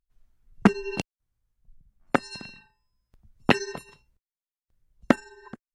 TELV 152 Metal Tool Drop
metal tools hitting ground
disarm, floor, hit, iron, metal, sword